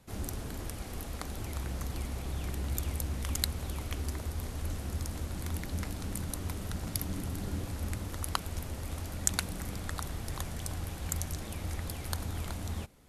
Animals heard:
Northern Cardinal